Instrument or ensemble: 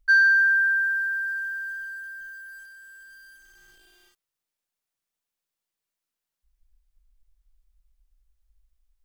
glockenspiel